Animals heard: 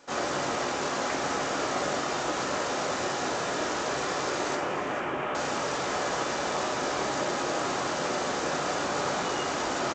Hermit Thrush